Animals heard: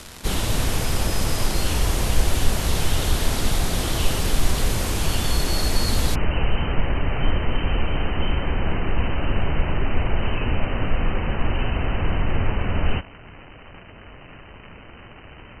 Black-throated Green Warbler, Ovenbird, Red-eyed Vireo